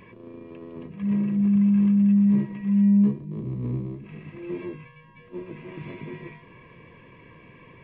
solo study 2a
Recording of prepared guitar solo, pretty lo-fi.
prepared-guitar, lo-fi, guitar